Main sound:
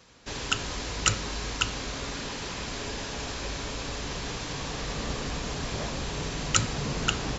valve